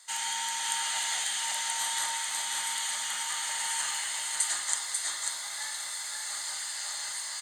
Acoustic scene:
subway